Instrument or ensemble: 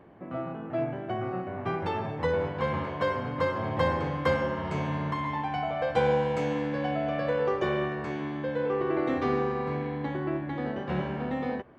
solo piano